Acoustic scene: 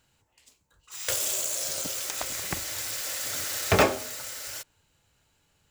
kitchen